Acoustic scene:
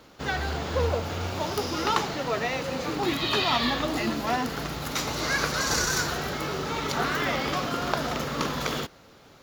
residential area